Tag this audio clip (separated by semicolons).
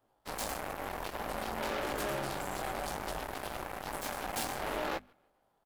city; din; keyboard; noise; office; roar; rumble; thunder; work